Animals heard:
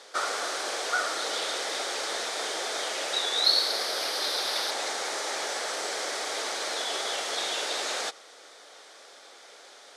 American Crow, Black-and-white Warbler, Eastern Wood pewee, Veery